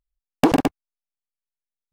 nep trommel
minimal, percussion